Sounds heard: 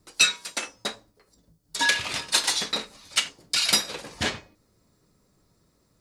tools